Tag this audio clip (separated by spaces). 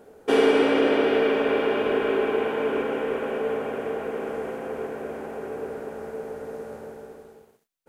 beat drums drum click wood sticks